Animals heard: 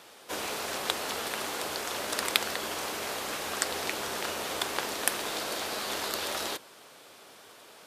Ovenbird